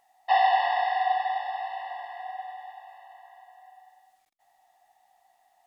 etl Cat Explodes 24-96
One drop of water, processed, sounds explosive and slightly sci-fi,
explosion, water, processed, fi, drop, sci-fi, sci